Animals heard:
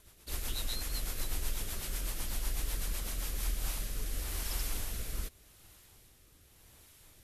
Eurasian Skylark